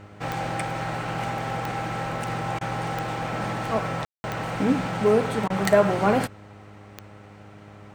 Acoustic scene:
cafe